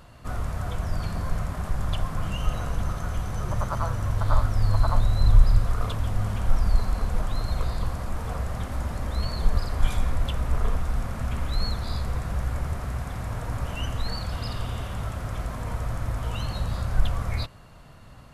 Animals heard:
Common Grackle, Eastern Phoebe, Red-winged Blackbird, unidentified bird